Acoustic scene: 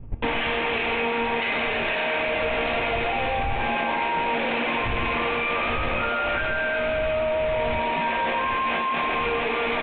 cafe